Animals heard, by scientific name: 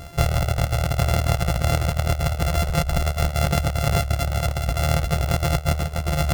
Tettigonia cantans